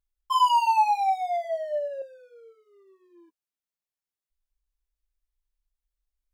A falling or dropping sound.
bleep, fall, drop, bloop